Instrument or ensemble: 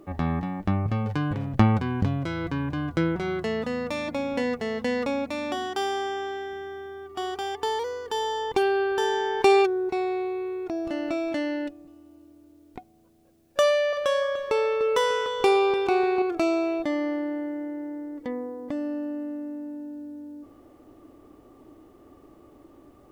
acoustic guitar